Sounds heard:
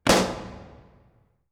explosion